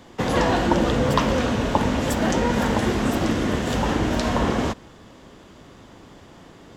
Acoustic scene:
crowded indoor